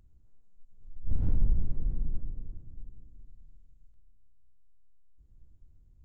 loud bassy rush of sound being sucked out of a room
whoosh, spooky, loud, creepy, woom, sound, weird, bass, dramatic, spacial, mystical, magic, scary